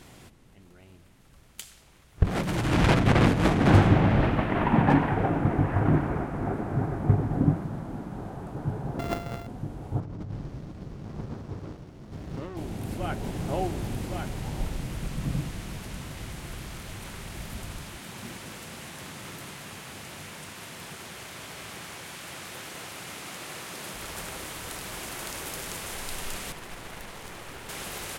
20160713 thunder storm
Wait for it, at 17 seconds there's a doozy of a clap. Stay for the rain.